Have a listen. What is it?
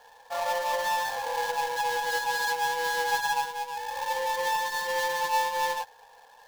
Women Choir
I Played a simple cadence phrase with choir sound. First Women, then added men tenor and men base, then together all in one pack. Done in Music studio.
cathedral, choir, women, women-choir